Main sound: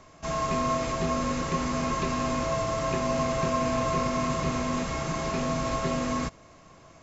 slide rail